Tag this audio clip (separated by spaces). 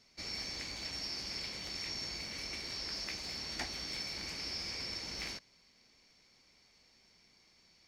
aftertherain Bijagua Costa crikets night Rica Tenorio